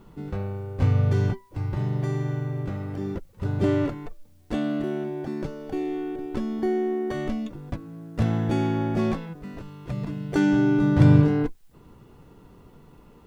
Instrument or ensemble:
acoustic guitar